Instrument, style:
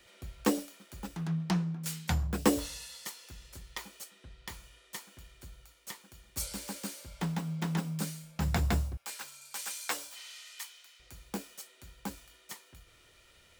drum kit, latin